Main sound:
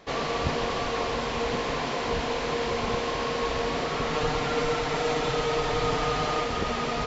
fan